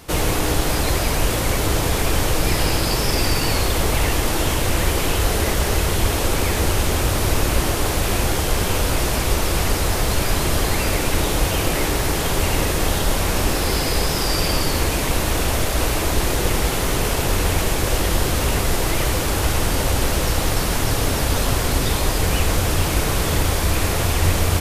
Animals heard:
American Robin, Orange-crowned Warbler